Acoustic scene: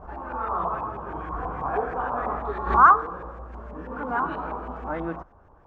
cafe